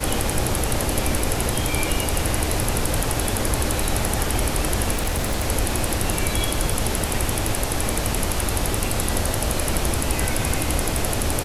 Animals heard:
Wood Thrush